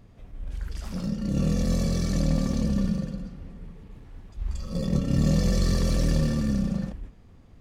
Alligator Growls 02
sound of growls alligator
Alligator, animal, guttural